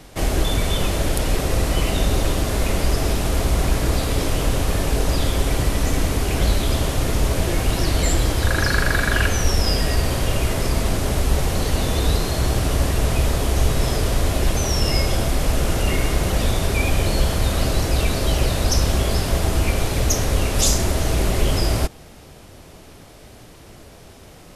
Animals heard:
Eastern Wood-Pewee, Red-winged Blackbird, unidentified bird